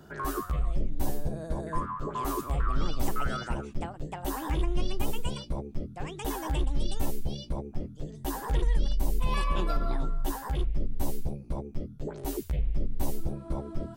I created these Drum Beat/loops using my Yamaha PSR463 Synthesizer, my ZoomR8 portable Studio, Hydrogen, Electric Drums and Audacity. I'm sorry but Roland is DEAD... I killed him. It was an accident.